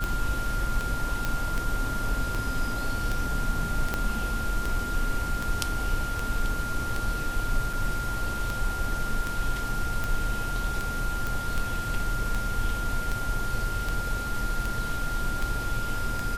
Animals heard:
Black-throated Green Warbler, Red-eyed Vireo